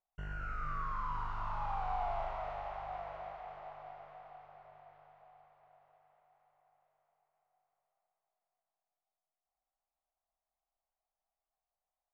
space synth1
One note space synth sound